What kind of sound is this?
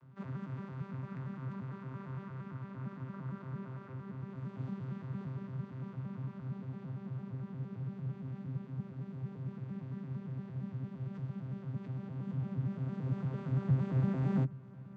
three departures at bus station
I'm sitting across the street from the bus station, where all the buses have their central parking place. In a matter of a minute or so, three buses departure. Sony HI-MD walkman MZ-NH1 minidisc recorder and two Shure WL183